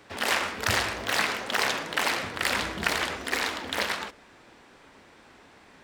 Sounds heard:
applause, human group actions